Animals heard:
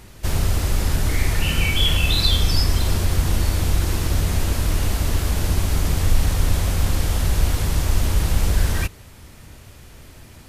Black-throated Green Warbler, Swainson's Thrush